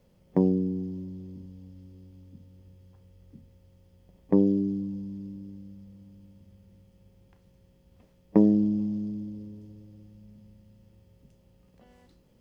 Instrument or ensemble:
electric guitar